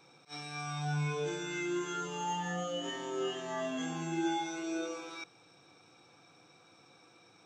cello wow 95
A cello processed to hell, lol
trance, techno, house, 95, bpm, hard